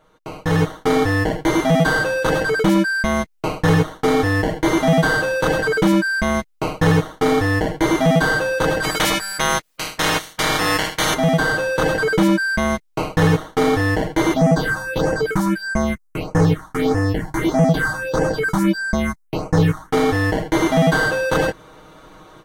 FREE HOTDOGS
8-bit, Video-Game, 8bit, chiptune